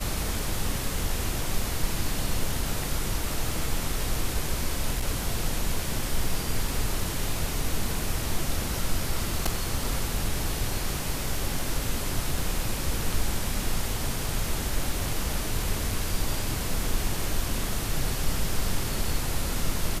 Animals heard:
Black-throated Green Warbler